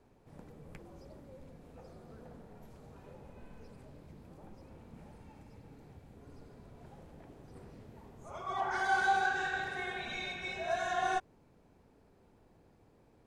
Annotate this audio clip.
Blue Mosque Istanbul with Walla
Field recording recorded inside the courtyard The Sultan Ahmed Mosque, Istanbul